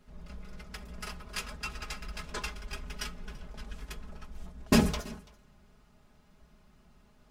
Rolling Hospital Bed
Rolling a hospital bed on an empty wing of Mount Sinai Beth Israel Hospital
bed, electronic, hallway, Hospital, rolling